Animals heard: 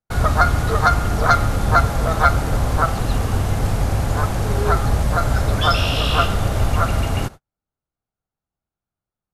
Canada Goose, Northern Flicker, Red-winged Blackbird